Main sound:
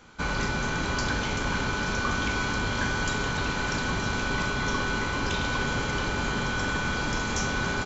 pump